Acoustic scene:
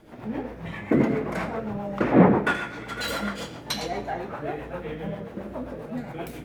cafe